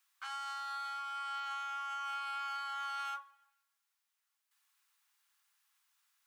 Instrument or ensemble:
contrabass